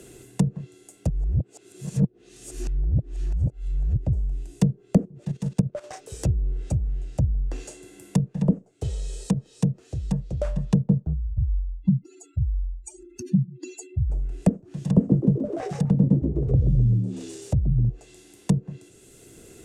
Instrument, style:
drum kit, rock